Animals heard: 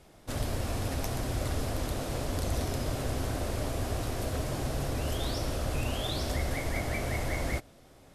Northern Cardinal